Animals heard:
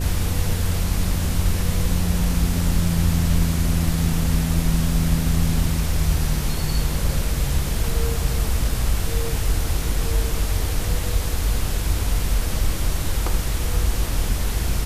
Black-throated Green Warbler